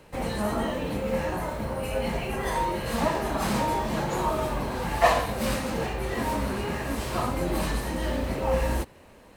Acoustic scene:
cafe